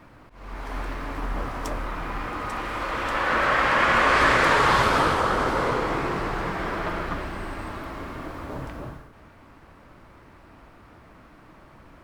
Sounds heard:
car, motor vehicle (road), vehicle